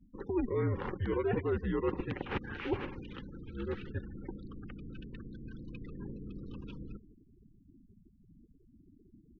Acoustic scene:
car